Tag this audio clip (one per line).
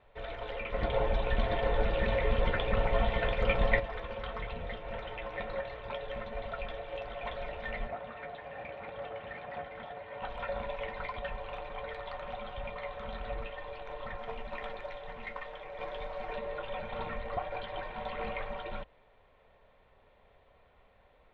glug
drain
submerged
bubbles
bubble
hydrophone
underwater
gurgle
liquid
water
bubbling